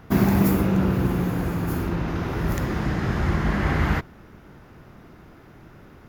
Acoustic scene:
street